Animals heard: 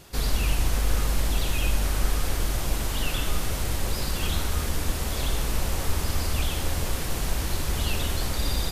Red-eyed Vireo, Song Sparrow